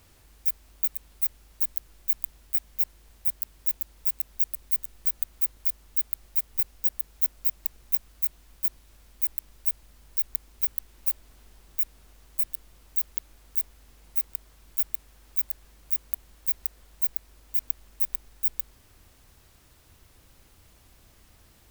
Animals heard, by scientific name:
Phaneroptera falcata